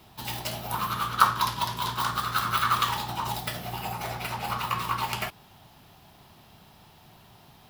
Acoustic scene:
restroom